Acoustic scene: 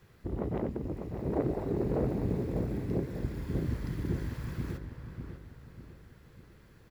park